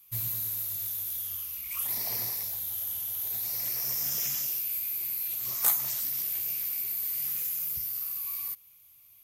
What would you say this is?
Recorded sound of drone for a performance
drone, flying, professionally